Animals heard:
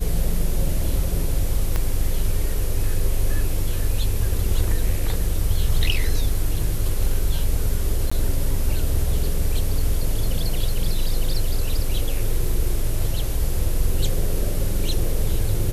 Erckel's Francolin, Eurasian Skylark, Hawaii Amakihi, House Finch